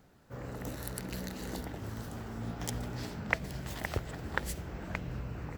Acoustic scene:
street